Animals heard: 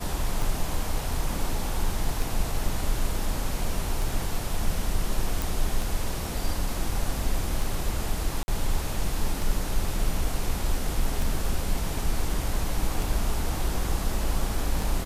Black-throated Green Warbler